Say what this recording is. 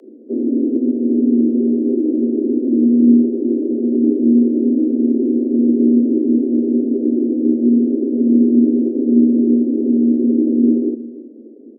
space rumble for satellite in orbit (among others)
soundscape, space, pad, drone, ambient